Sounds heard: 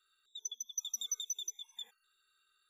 chirp and tweet, bird, wild animals, animal, bird vocalization and bird call and bird song